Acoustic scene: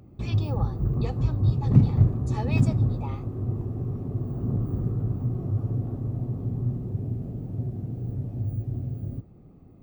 car